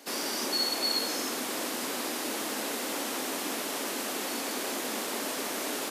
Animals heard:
Black-throated Green Warbler